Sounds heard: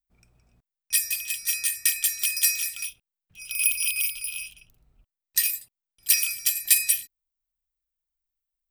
bell